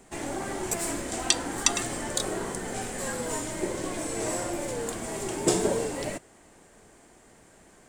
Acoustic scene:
restaurant